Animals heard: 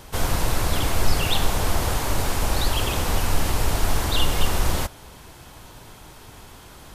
Red-eyed Vireo